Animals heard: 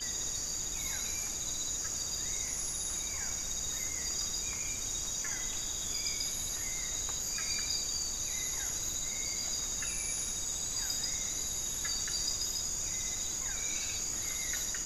Barred Forest-Falcon, Hauxwell's Thrush